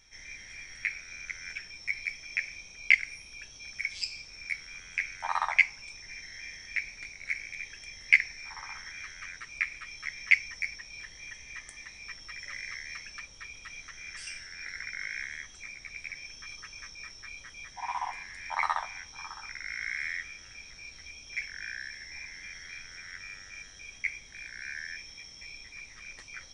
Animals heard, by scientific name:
Dendropsophus minutus, Leptodactylus podicipinus, Phyllomedusa sauvagii, Pithecopus azureus